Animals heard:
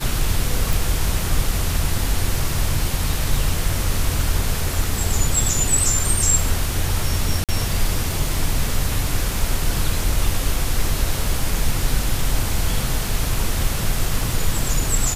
Black-throated Green Warbler, Blackburnian Warbler